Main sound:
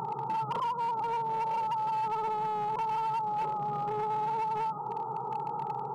mosquito